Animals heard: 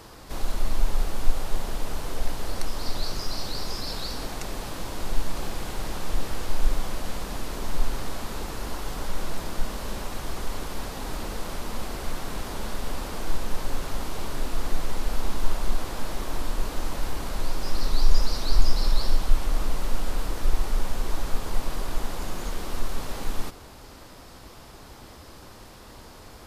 Black-capped Chickadee, Common Yellowthroat